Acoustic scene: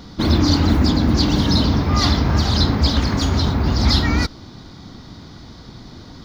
park